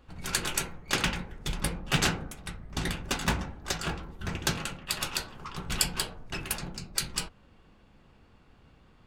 Rattling Locks
bolt, clang, close, door, lock, locking, metal, rattling, unlock, unlocking